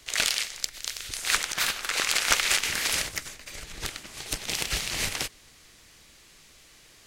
rustle.paper 3
recordings of various rustling sounds with a stereo Audio Technica 853A
paper, rustle, scratch, tear, cruble, noise, rip